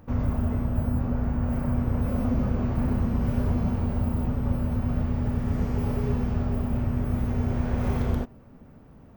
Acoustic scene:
bus